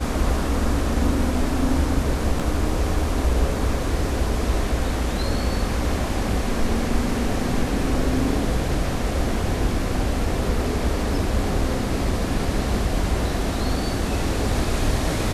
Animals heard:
unidentified bird